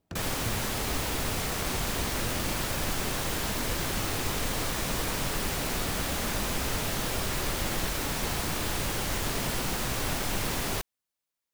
Empty metal oil barrel is kicked and it falls down
barrel, clang, metal, metallic, oil-barrel